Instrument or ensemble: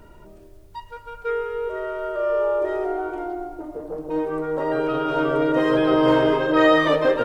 wind octet